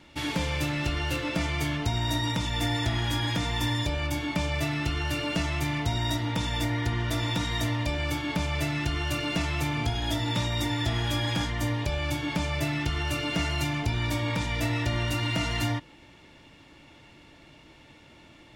Loop Little Big Adventure 06
A music loop to be used in fast paced games with tons of action for creating an adrenaline rush and somewhat adaptive musical experience.
war, music, battle, music-loop, game, gamedev, videogames, videogame, loop, victory, indiegamedev, gaming, games, indiedev, Video-Game, gamedeveloping